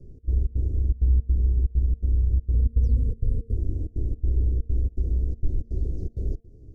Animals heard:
Ovenbird